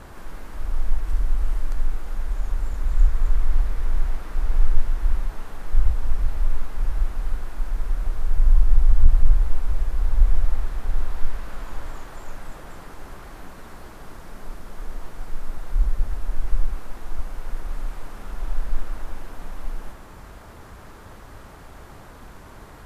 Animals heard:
Blackburnian Warbler